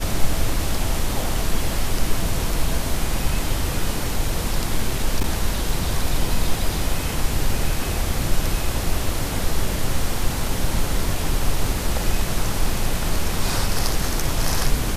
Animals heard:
Ovenbird, Red-breasted Nuthatch